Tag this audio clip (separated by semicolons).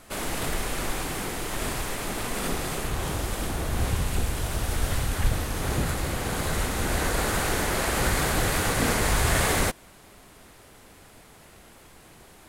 walking; sea-shore; breaking-waves; ocean; black-sand; coast; rocky-beach; waves; shore; surf; wave; beach; seaside; sea